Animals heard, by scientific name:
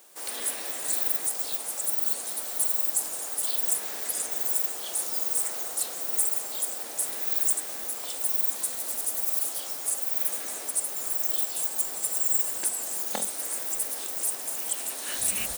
Tessellana orina